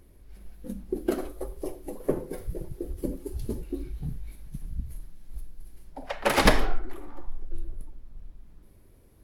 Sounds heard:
door open close, footsteps